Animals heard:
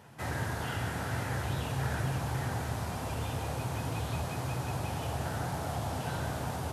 American Crow